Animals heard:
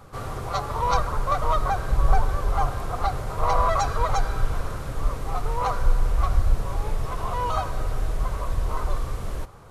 Canada Goose